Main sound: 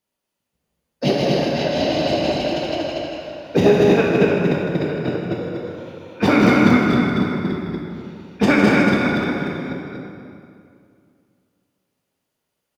cough